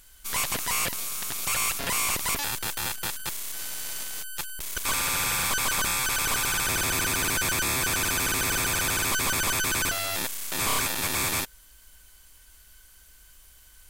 check your volume! Some of the sounds in this pack are loud and uncomfortable.
A collection of weird and sometimes frightening glitchy sounds and drones.
My computer had a complete meltdown. All I did was ask it the meaning of life.
Created in audacity by importing a a bmp into audacity as raw data.